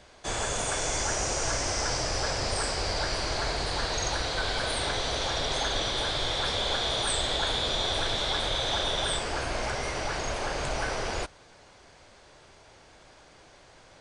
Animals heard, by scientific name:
Leptodactylus notoaktites